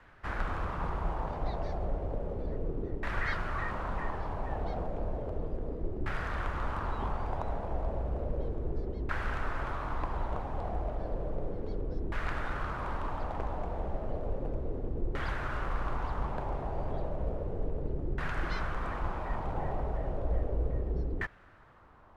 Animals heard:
Erckel's Francolin, Hawaii Amakihi, House Finch